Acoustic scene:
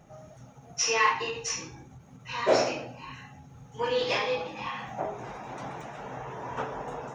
elevator